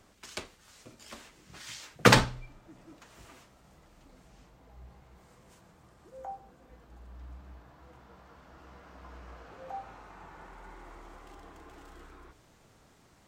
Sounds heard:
footsteps, phone ringing, window open close